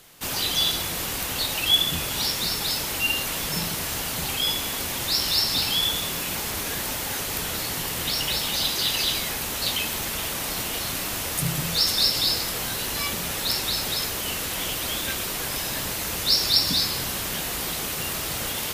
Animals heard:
African Pied Wagtail